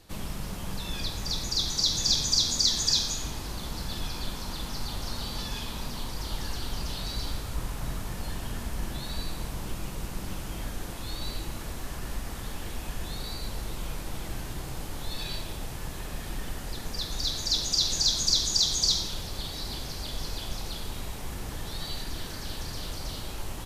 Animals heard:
Blue Jay, Hermit Thrush, Ovenbird, Red-eyed Vireo, Wood Thrush